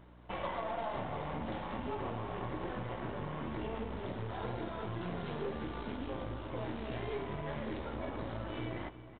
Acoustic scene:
cafe